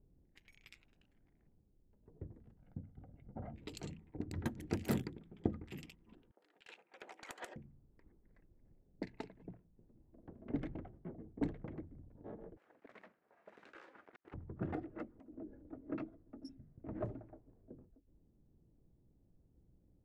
Locked Door
Recoreded with Zoom H6 XY Mic. Edited in Pro Tools.
Opening a doorlock with keys.
door, opening, keys, noise, lock, wooden